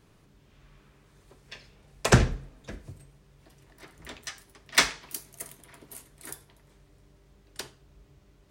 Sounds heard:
door open close, keychain